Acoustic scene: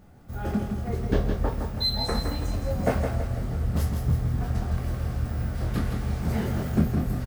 bus